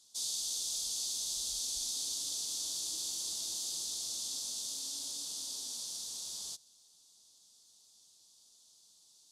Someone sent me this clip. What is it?
Korea Seoul Crickets Some Traffic
seoul, rural, field-recording, cricket, crickets, daytime, korea, cicada, southkorea, south-korea, insects, korean, chirping, city